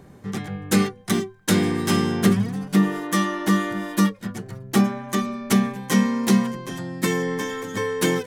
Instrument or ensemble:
acoustic guitar